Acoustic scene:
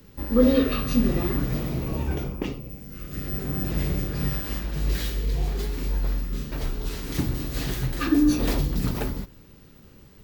elevator